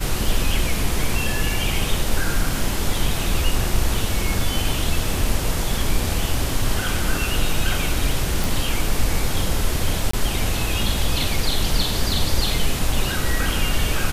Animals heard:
American Crow, Ovenbird, Red-eyed Vireo, Wood Thrush